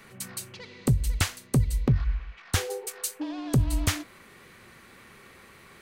A drum loop with a ambiet atmos layer good fo a chilled vibe